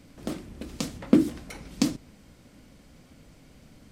shoes shuffling on the ground
MUS152, shoes, shuffled, shuffles